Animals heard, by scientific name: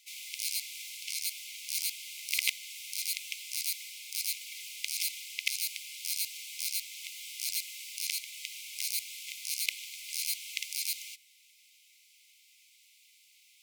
Incertana incerta